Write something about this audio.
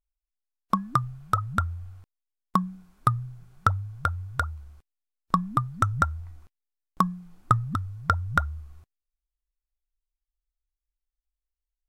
bottle-glugs
I tilted a wine bottle so that air escaped through the neck in glugs.
bottle, bubble, glug, glugs, liquid, pour, pouring, water, wine